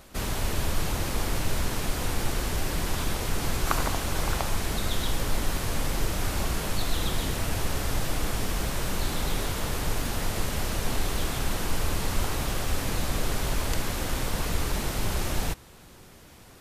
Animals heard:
American Goldfinch